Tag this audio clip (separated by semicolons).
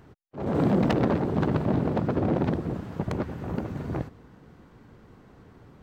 blowing; wind; windy